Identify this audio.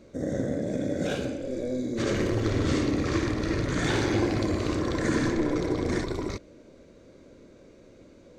Monster Sound Effects 5
alien, animal, animation, beast, dinosaur, dragon, fantasy, fearful, growl, grunt, horror, monster, predator, roaring, scary